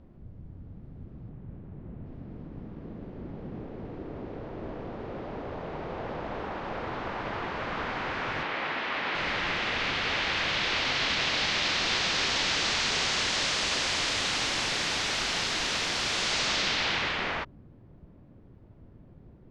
Simple white noise sweep.
Whoosh, Riser, Sweep